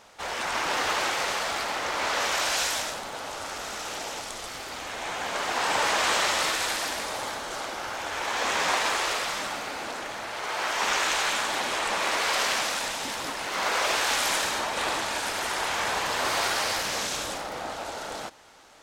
Jää, jäähileet aallokossa / Ice, frostworks clinking among waves
Jäähileet aaltoilevat rantaan. Jään kilinää ja sihinää aaltojen tahdissa.
Paikka/Place: Suomi / Finland / Lapinlahti, Varpaisjärvi
Aika/Date: 01.01.1995